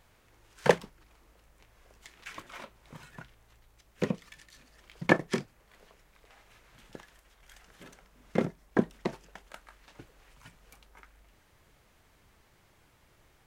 A stereo field-recording of dry Spruce logs being stacked. Rode NT4 > FEL battery pre-amp > Zoom H2 line in.